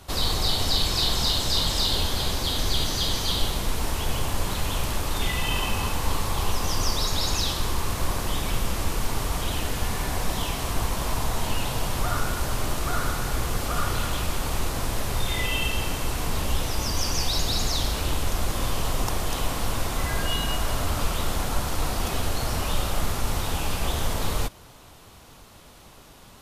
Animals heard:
American Crow, Chestnut-sided Warbler, Ovenbird, Red-eyed Vireo, Wood Thrush